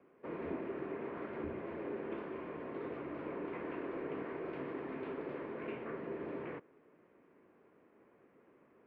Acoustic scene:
restroom